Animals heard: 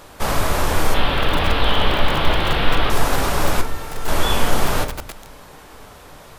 Blue-headed Vireo